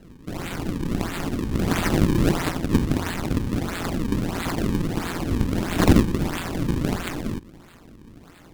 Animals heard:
American Crow, Black-and-white Warbler, Chestnut-sided Warbler, Eastern Wood pewee, Ovenbird, Red-eyed Vireo, Rose-breasted Grosbeak